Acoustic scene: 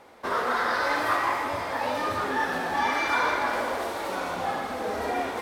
crowded indoor